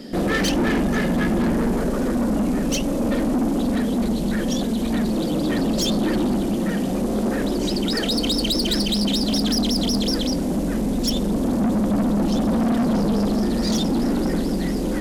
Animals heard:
Erckel's Francolin, Hawaii Amakihi, House Finch